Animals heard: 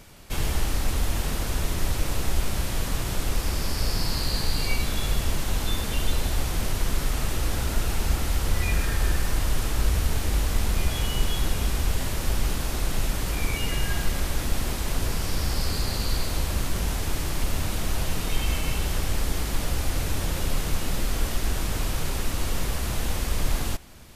Hermit Thrush, Pine Warbler, Wood Thrush